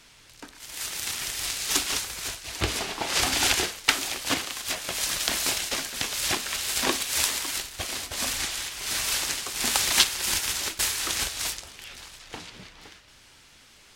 rustling empty garbage bag
The rustling of an empty garbage bag.